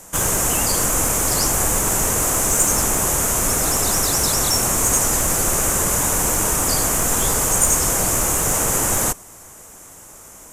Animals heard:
Dusky Flycatcher, MacGillivray's Warbler, Mountain Chickadee, Mountain Quail, Western Tanager